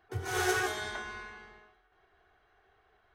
piano harp 4
piano harp band filtered remix
piano-harp, strum, transformation